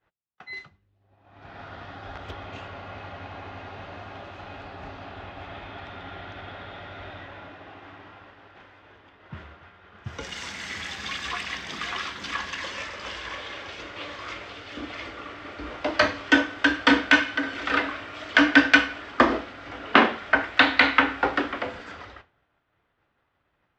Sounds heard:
cutlery dishes, microwave, running water